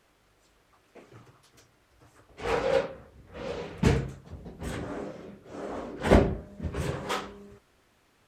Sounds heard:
wardrobe drawer open close